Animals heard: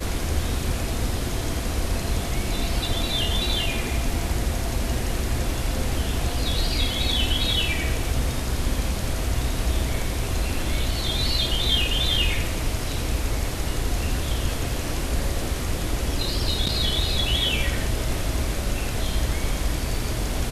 Veery